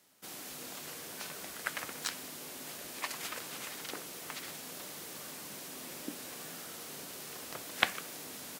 Newspaper Reading Foley
The sound of someone reading a newspaper and flipping through pages. Originally recorded as foley for a film project.
crinkle, flip, fold, folding, foley, handling, magazine, newspaper, page, pages, paper, reading, turn